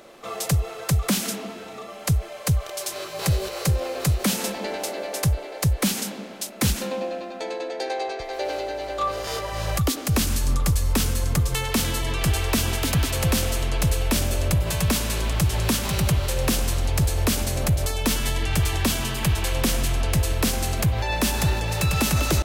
Freelance Loop
Another clip from one of my uncompleted tracks. Like all my loops, it is not even 50% finished and is for anybody to do as they wish.
delay, trance, flanger, free, drums, practise, synths, beat, 2013, mastering, house, fx, sample, electronic, clip, dubstep, comppression, loop, fruity-loops, eq, limters